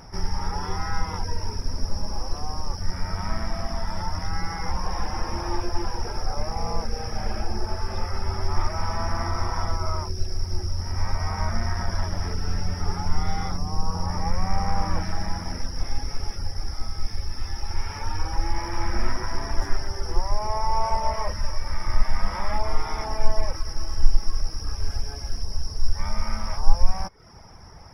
Mournful cows mooing in the night. These are my neighbor's pasture-raised cattle and they have a pretty good life but about this time every year he has to wean the calves. He separates the calves from their mothers. They are on opposite sides of a fence. The fence is a single electric wire. The mothers and their calves are inches from each other but not in the same field. It makes me so sad to hear them in such distress but they seem to get over it in a few days.